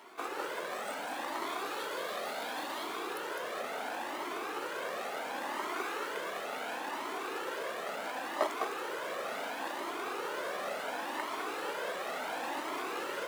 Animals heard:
Brown Creeper, Ovenbird